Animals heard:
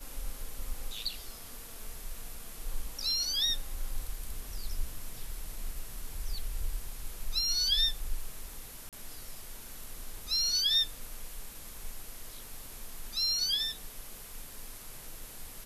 Eurasian Skylark, Hawaii Amakihi